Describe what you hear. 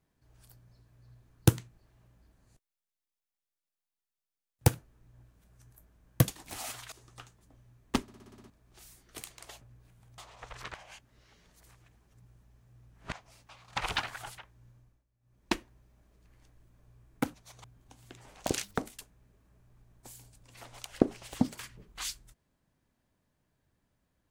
Book Manipulations - Page turns, open, close
This is a close mono recording of the manipulation of a large bible. Opening and closing, thumping the cover, etc. Enjoy!
bible, book, cover, flick, flip, hit, page, pages, thump, turn